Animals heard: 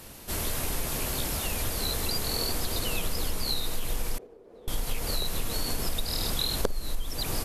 Eurasian Skylark